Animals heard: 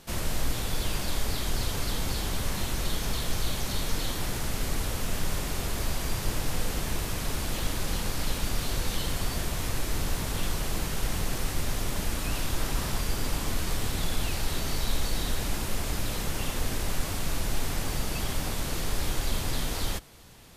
Ovenbird, Red-eyed Vireo